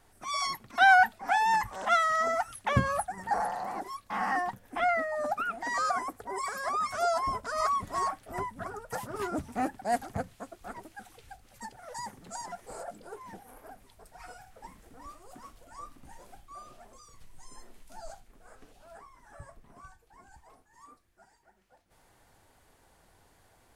young leonbergs
young dog (leonbergs) just born (H4n)
bark, young